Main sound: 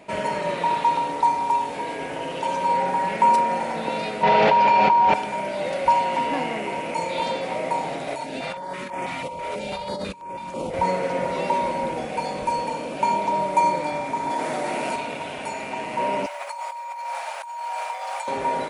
sheep or goat bleat